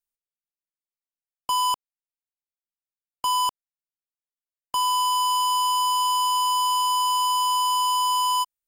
A sound similar to a flatline. Tones and silence generated in Audacity.